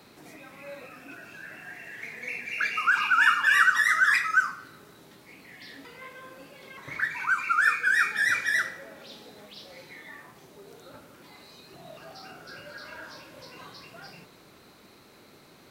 Cuckoo bird singing in winter
bird, kokil